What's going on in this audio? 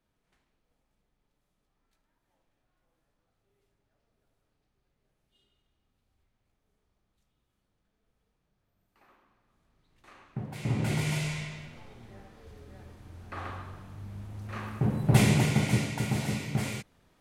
Drumming practise
Drummers practicing on the street at night.